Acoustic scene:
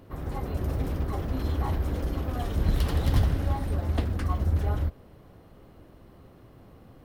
bus